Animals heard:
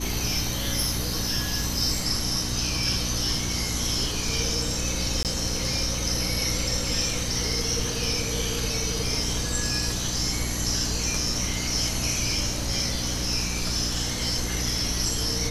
Amazonian Motmot, Black-billed Thrush, Undulated Tinamou, White-winged Becard